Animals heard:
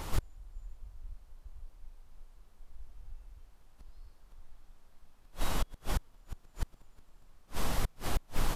Golden-crowned Kinglet, Hermit Thrush